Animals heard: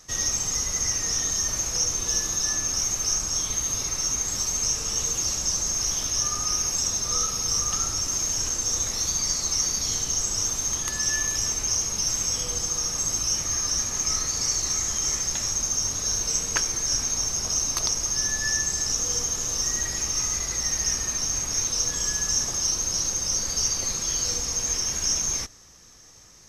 Black-faced Antthrush, Blue-gray Saltator, Cinereous Tinamou, Gray-fronted Dove, Undulated Tinamou, unidentified bird